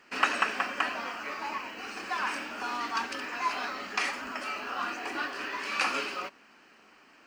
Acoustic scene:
restaurant